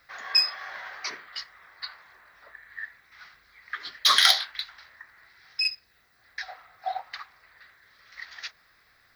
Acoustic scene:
elevator